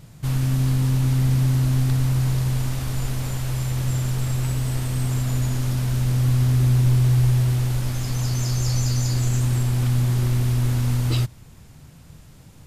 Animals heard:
Blackburnian Warbler, Golden-crowned Kinglet